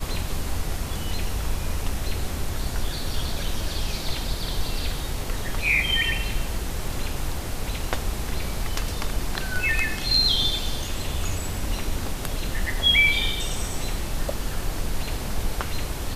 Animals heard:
American Robin, Mourning Warbler, Ovenbird, Veery, Wood Thrush